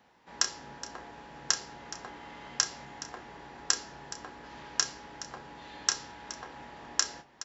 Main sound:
valve